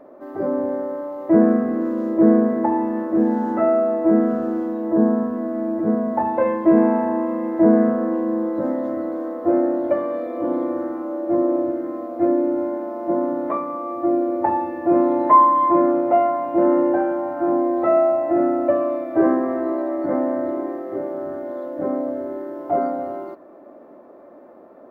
piano jam-004
Playing a Pleyel piano, with some background noise
acoustic, piano, pleyel